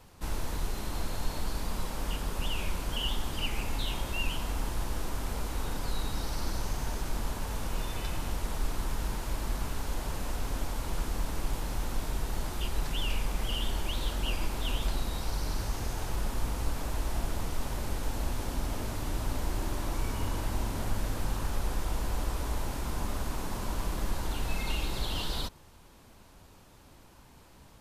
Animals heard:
Black-throated Blue Warbler, Prairie Warbler, Scarlet Tanager, Wood Thrush